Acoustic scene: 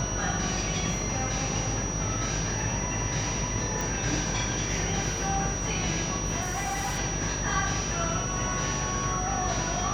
crowded indoor